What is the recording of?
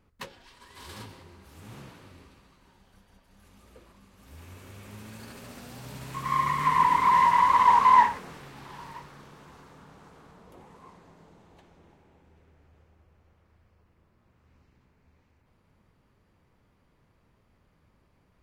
Ford Mustan pulling away on asphalt, tyres screeching // Ford Mustang, lähtö asfaltilla, renkaat ulvovat
Starting motor, pulling away on asphalt tyres screeching, some driving, fade out.
Recorded outside of a car.
Käynnistys autossa, lähtö renkaat ulvoen asfaltilla, ajoa mukana vähän matkaa, häivytys. Nauhoitettu auton ulkopuolelta.
Paikka/Place: Suomi / Finland / Nummela.
Aika/Date: 1990.